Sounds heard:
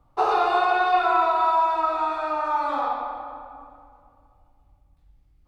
screaming, yell, human voice, shout